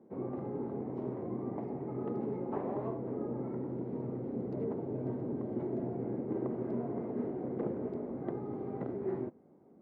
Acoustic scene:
crowded indoor